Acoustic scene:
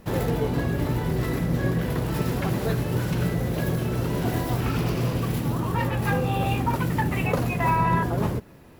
crowded indoor